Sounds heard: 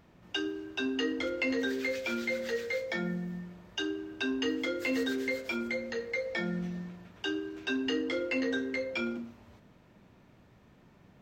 phone ringing